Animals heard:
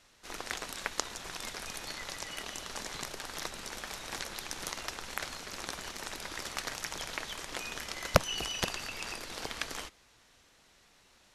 Apapane, Iiwi